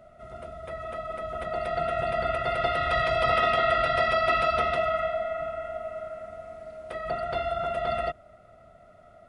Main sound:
piano